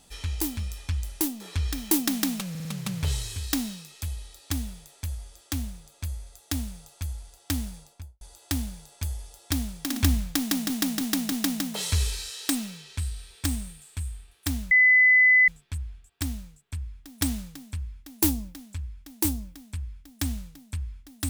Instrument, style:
drum kit, rock